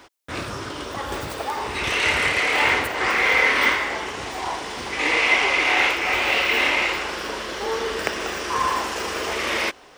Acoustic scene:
residential area